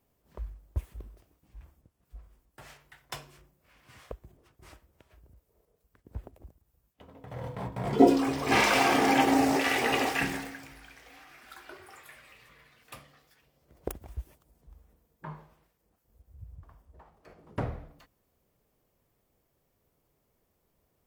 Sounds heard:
door open close, footsteps, light switch, toilet flushing